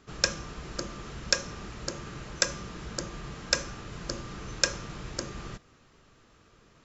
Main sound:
valve